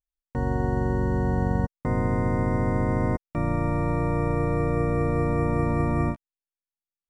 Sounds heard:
organ, keyboard (musical), musical instrument, music